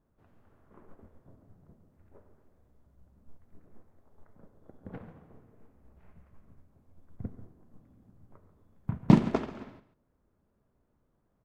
New Year firecrackers 1
New year firecrackers, ambience record, first minutes 01/01/2019 MX
explosion, fireworks, firecrackers, boom, new-year